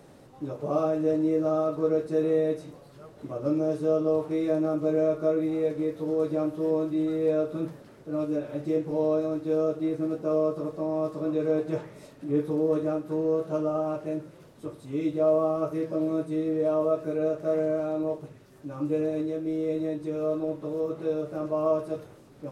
Buddhist chants in Labrang Monastery, Gansu, China
Buddhist chants in Labrang Monastery (Xiahé, Gansu, China)
Recorded in August 2018.